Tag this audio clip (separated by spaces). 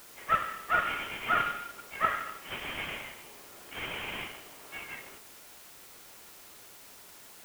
birds georgia insects morning north-georgia summer trees woods